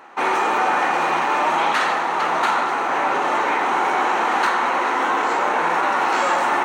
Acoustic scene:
cafe